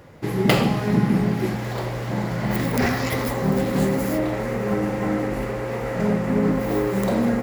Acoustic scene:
cafe